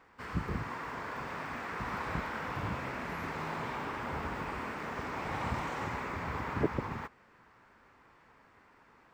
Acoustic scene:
street